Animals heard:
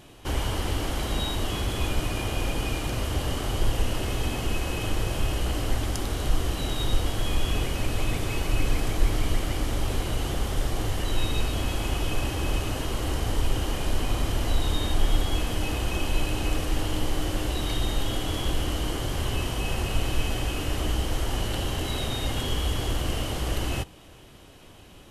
Black-capped Chickadee, Tufted Titmouse